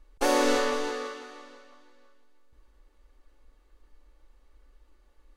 music game, dun 5
Music created in Garage Band for games. A dun-like sound, useful for star ranks (1, 2, 3, 4, 5!)
music, dun, music-game, game-music, score, game